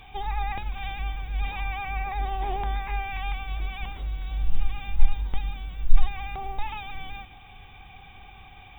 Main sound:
mosquito